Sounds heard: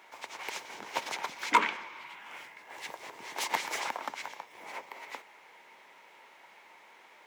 door open close, footsteps